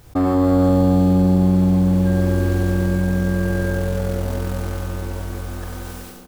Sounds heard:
acoustic guitar, guitar, plucked string instrument, musical instrument, music